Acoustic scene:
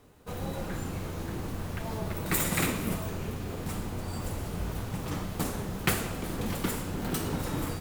subway station